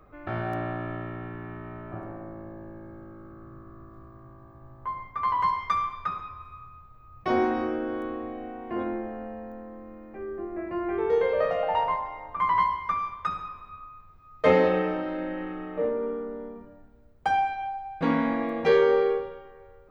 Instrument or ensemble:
solo piano